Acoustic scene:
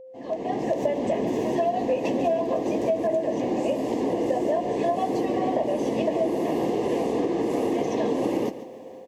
subway